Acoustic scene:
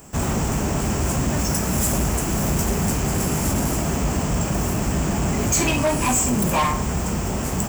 subway